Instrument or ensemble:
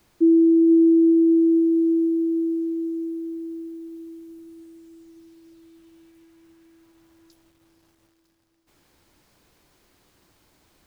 vibraphone